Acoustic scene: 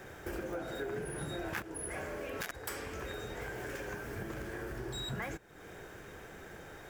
subway station